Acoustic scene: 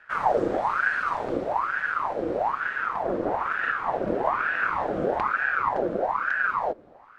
residential area